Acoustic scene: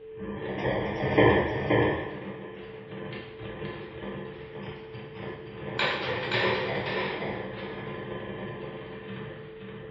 kitchen